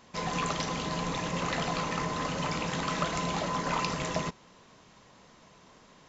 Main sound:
pump